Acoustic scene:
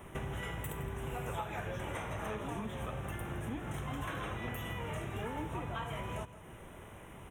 restaurant